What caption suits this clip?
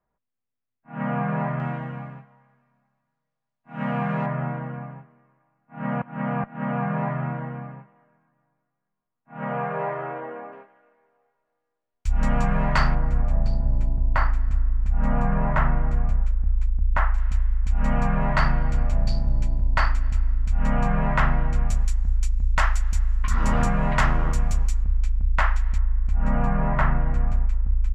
Synth ambiance
ambiance, ambience, ambient, atmosphere, cinematic, dark, drone, electro, electronic, pad, processed, sci-fi, soundscape, synth